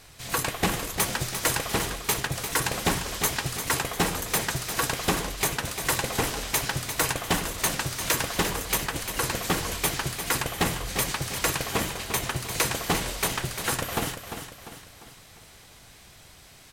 Pinning Machine 02
Automatic Pinning Machine installing small steel pins into steel strip at saw factory. Recorded with Edirol R44 recorder and Rode NT4 microphone.